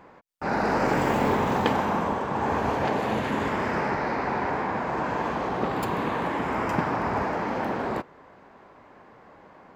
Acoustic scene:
street